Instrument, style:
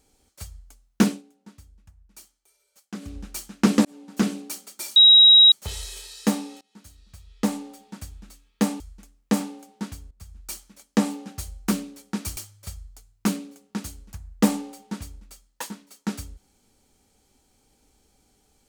drum kit, neworleans